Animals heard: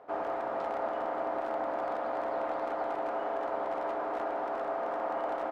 Common Yellowthroat